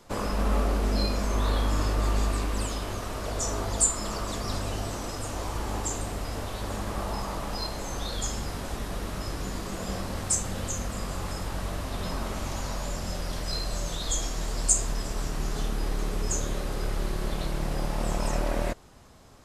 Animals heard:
Orange-billed Nightingale-Thrush